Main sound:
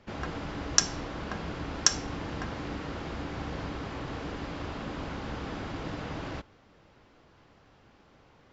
valve